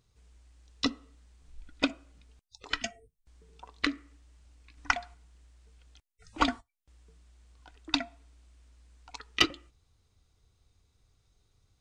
Another plunging sound
toilet, bathroom, plunger